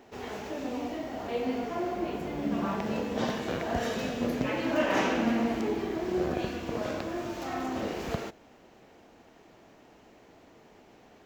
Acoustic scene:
crowded indoor